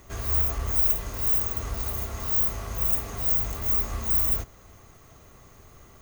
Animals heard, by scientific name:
Ctenodecticus major